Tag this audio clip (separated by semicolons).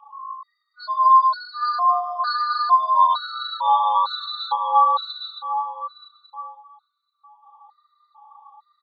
choir; chord